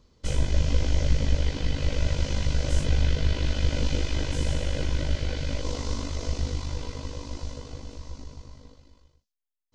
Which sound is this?
Street sweeper granular pad + noise
granular synth layered with filtered noise of street sweeper.
source files: